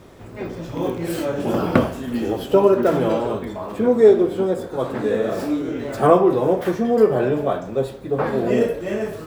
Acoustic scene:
restaurant